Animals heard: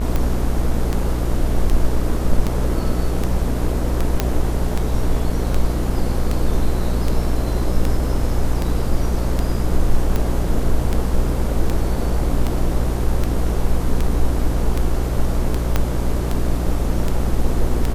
Black-throated Green Warbler, Winter Wren